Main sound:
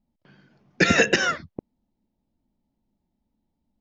cough